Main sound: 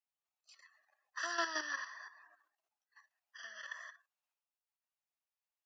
sigh